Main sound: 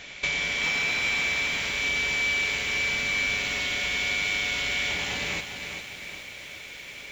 pump